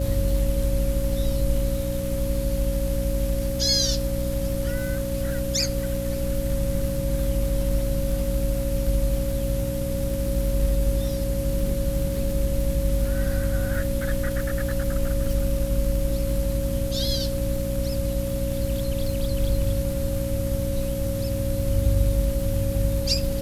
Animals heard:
Erckel's Francolin, Hawaii Amakihi, Hawaiian Hawk